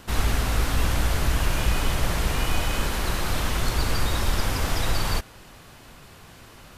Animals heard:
Red-breasted Nuthatch, Winter Wren